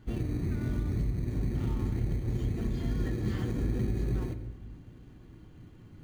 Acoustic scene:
car